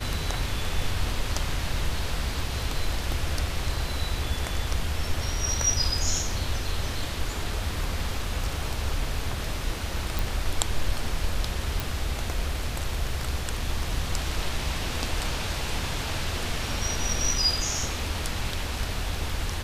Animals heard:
Black-capped Chickadee, Black-throated Green Warbler, Ovenbird